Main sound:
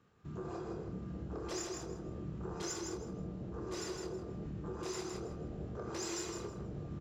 slide rail